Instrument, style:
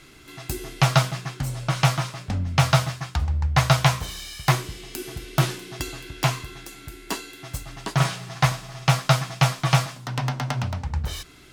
drum kit, rock